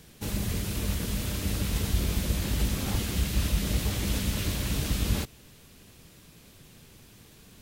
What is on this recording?
night : frog and birds / soft night wind
not clean / working with computer in backround / slovakia natura, recorded at night, feels the atmosphere / I dont realy remember, but sounds like fire also, and little white noise dont know where comes from :)
frog, night, natura, birds, wind, bird